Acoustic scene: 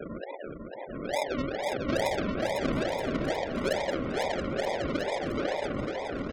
elevator